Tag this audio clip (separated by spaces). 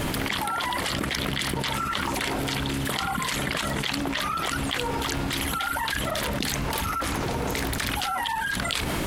bottle shaking swing